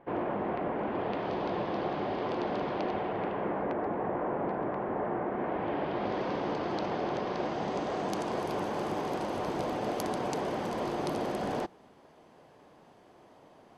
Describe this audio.
Forge - Coal burning with fan on close
Coal burning is a forge while the fan is on, close.
crafts, work